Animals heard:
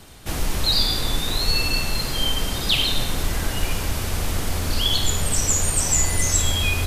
Blackburnian Warbler, Blue-headed Vireo, Eastern Wood pewee, Hermit Thrush, Wood Thrush